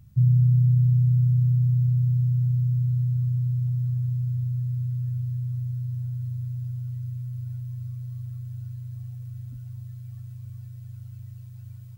B7th up
Standard open B 7th chord. 2nd fret 5th string, 1st fret 4th string, 2nd fret 3rd string, open 2nd string, 2nd fret 1st string. Up strum. If any of these samples have any errors or faults, please tell me.